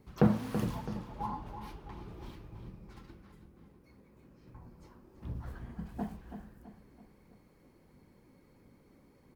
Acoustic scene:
elevator